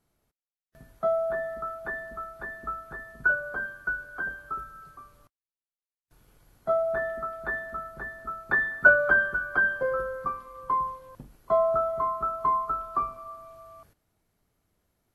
Peaceful Piano Loop
Recoded on a Razer mini.
Piano, Peaceful, Ambiance, atmosphere, Loop